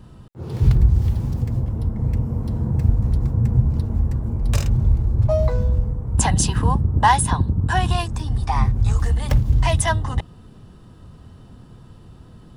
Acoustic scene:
car